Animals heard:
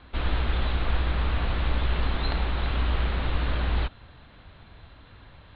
Ovenbird, Yellow-bellied Flycatcher